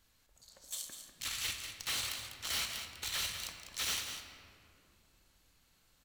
saltmill long
rotate a salt mill, crushing sound of salt
kitchen, salt, rotate, mill